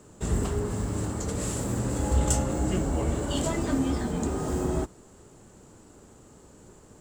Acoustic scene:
bus